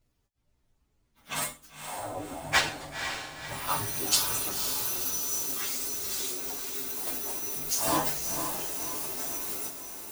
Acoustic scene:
restroom